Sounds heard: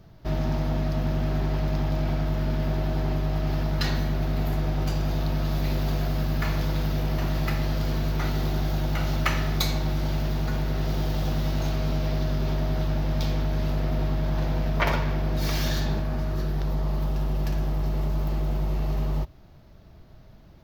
cutlery dishes, microwave